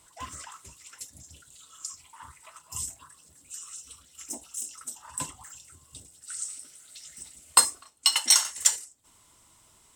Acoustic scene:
kitchen